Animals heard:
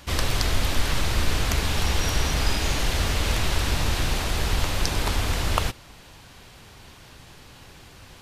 Black-throated Green Warbler